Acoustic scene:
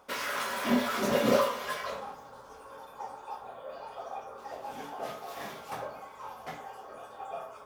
restroom